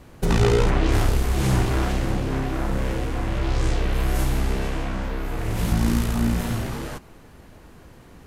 sfx3 Model Pro+Mini C-4
1) VSTi Elektrostudio Model Pro + reverb + flanger + delay + equalizer + exciter
2) VSTi Elektrostudio Model Mini + delay + flanger
effect, Elektrostudio, Mini, Model, Pro, sfx, vsti